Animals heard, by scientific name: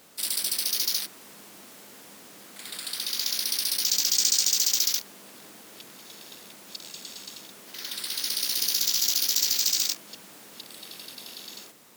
Chorthippus biguttulus